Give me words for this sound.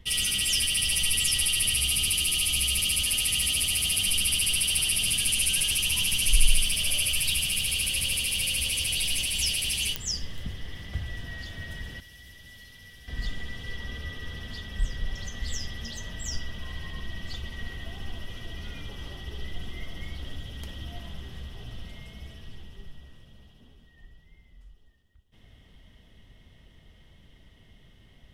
FR.CTC.08.CoyuyoS.003.B
intense cicada (Quesada Gigas) ambience
zoomh4, noise, barking, cicadas, sound, field-recording, catamarca, argentina, nature, dog, summer, insects, ambience